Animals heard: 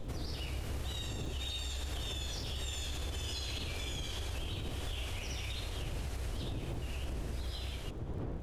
Blue Jay, Red-eyed Vireo, Scarlet Tanager